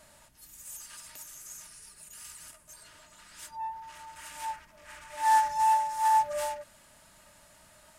Kaval Play 13
Recording of an improvised play with Macedonian Kaval
Acoustic, Instruments, Kaval, Macedonian